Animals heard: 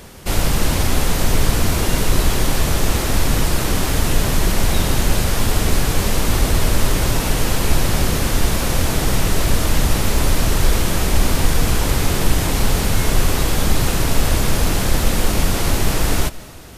Hermit Thrush